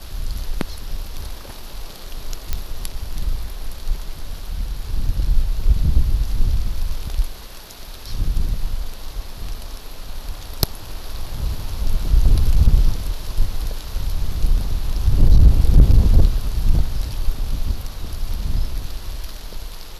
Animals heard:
Hawaii Amakihi